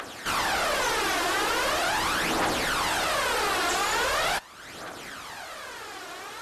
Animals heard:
Rufous-capped Warbler